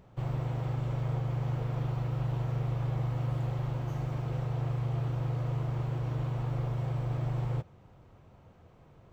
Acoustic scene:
elevator